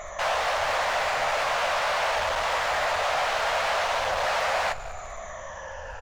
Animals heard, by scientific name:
Leptodactylus podicipinus